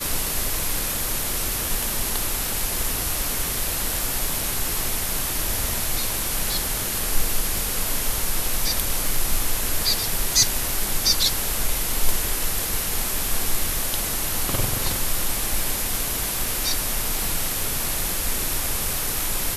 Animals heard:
Hawaii Amakihi